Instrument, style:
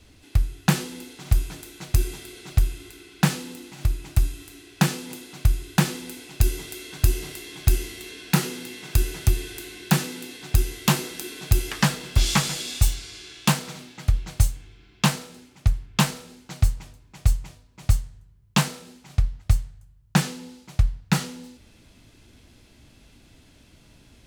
drum kit, hiphop